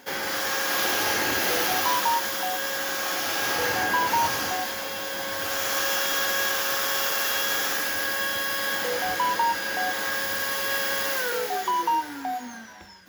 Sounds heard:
phone ringing, vacuum cleaner